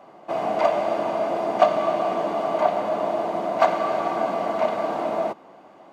A recording of a wall clock sent through a Fuzz-Wah and Space Designer reverb in Logic Pro X.